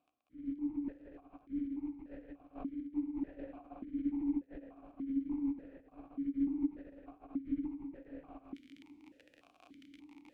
Space Hulk Reactor Tunnel
Another space background ambience. Further into the abandoned space hulk we come to a service tunnel by the reactor which powers the craft. We can hear the reactor is still working well. This sound was constructed using samples of freight trains slowed down and otherwise processed in Reaper using its built-in effects.
Ambience, Ambient, Atmosphere, Dark, Power, Sci-Fi, SciFi, Space